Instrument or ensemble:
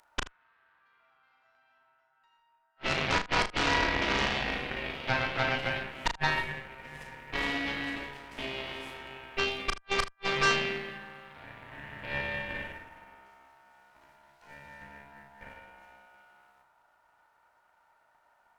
solo piano